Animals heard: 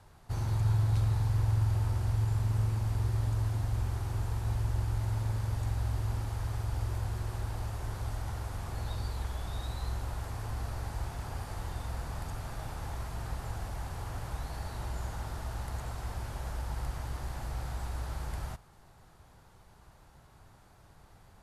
Eastern Wood-Pewee